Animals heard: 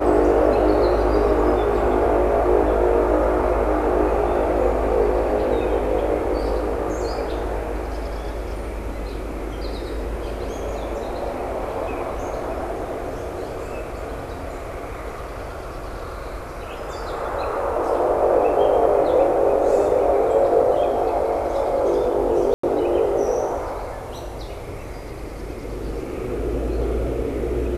Gray Catbird